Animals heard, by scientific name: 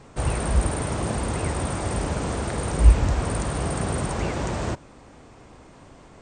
Tettigonia viridissima